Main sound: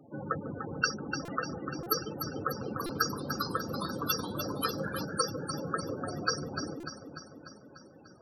valve